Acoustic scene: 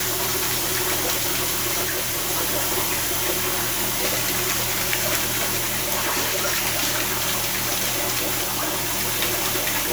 restroom